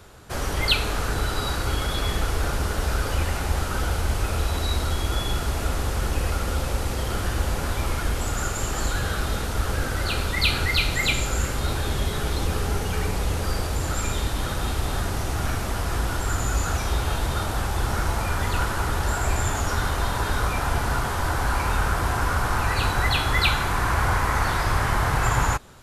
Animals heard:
American Crow, Black-capped Chickadee, Northern Cardinal